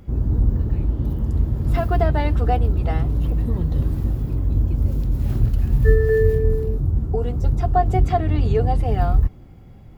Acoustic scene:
car